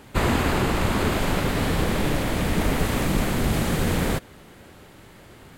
porto 19-05-14 playa arena tranquilo entre rocas alejando
Quiet day, close recording of the breaking waves. Walking away and the soundscape varies.